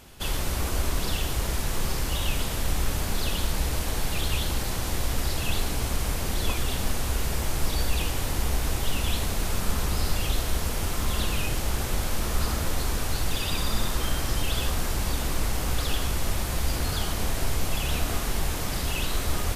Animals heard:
Red-eyed Vireo, Song Sparrow